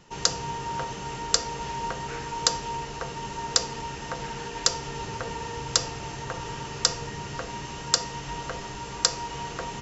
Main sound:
valve